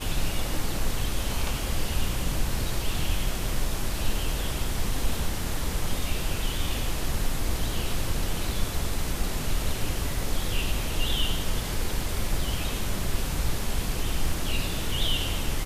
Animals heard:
Red-eyed Vireo, Scarlet Tanager